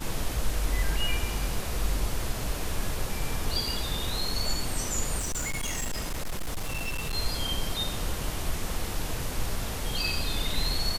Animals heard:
Blackburnian Warbler, Eastern Wood pewee, Hermit Thrush, Wood Thrush